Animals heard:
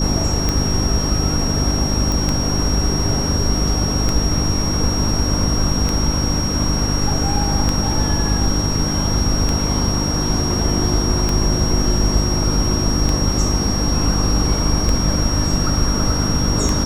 Rufous-capped Warbler